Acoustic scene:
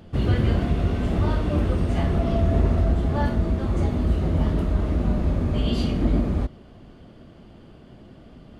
subway